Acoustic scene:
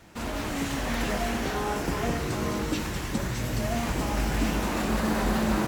street